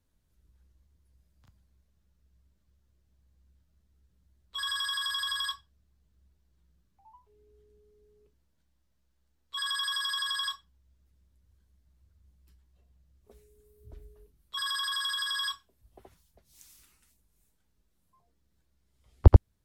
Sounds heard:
phone ringing